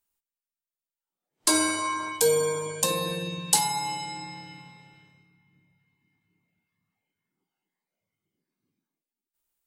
Westminster Quarters, Part 5 of 5
Plastic pen striking sequence of four rods from this set of grandfather clock chimes:
Roughly corresponds to D#4, A#4, C5, G#4 in scientific pitch notation, which is a key-shifted rendition of the fifth grouping from the Westminster Quarters:
big-ben, grandfather, westminster-chimes, westminster, music, chimes, tune, hour, clockwork, clock, time, westminster-quarters, chiming, cambridge-quarters, strike, chime, grandfather-clock